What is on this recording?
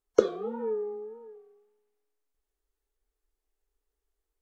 Bowl With Water 3
A stereo recording of a stainless steel bowl that has some water inside it struck by hand. Rode Nt 4 > FEL battery pre amp > Zoom H2 line in.
boing, bowl, metallic, oscillation, percussion, stainless-steel, stereo, water, xy